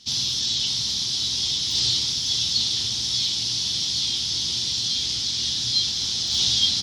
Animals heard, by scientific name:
Neotibicen pruinosus